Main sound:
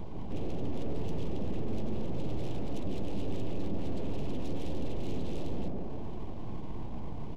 airplane